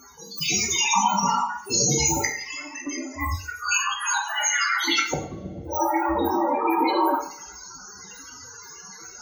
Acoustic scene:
kitchen